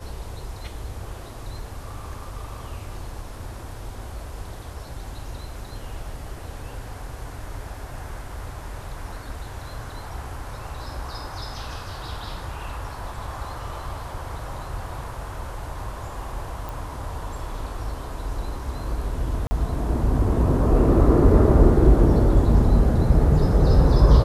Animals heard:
American Goldfinch, Common Grackle, Great Crested Flycatcher, Northern Waterthrush, unidentified bird